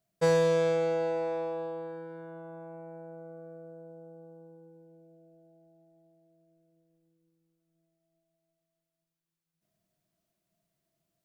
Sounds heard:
keyboard (musical), musical instrument, music